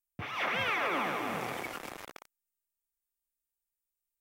Alien Weapon 014 superamplified
See pack description for additional information on how this sound was created.
This was a very low volume tail in the original recording. It has been massively amplified and compressed in Audacity to bring out the detail at the tail end.
The end of the tail was such low volume in the recording that, once amplified, looks bit-crushed. No actual bit-crushing effect was used.